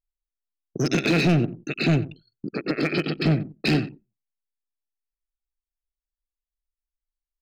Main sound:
throat clearing